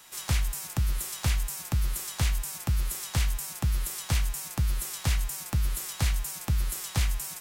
clubgroove 1 - 4 bars
The sound are being made with VST Morphine,Synplant,Massive and toxic biohazzard.